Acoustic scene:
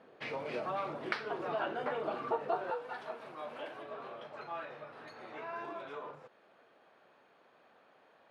crowded indoor